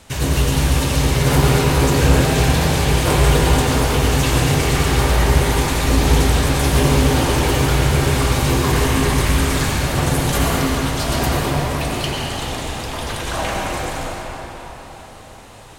water drain from large metal sink gurgle pipe
drain, from, gurgle, large, metal, pipe, sink, water